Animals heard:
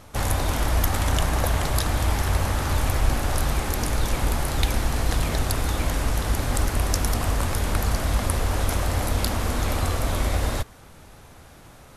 Northern Cardinal